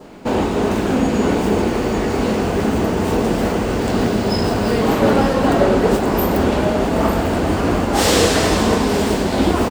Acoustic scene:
subway station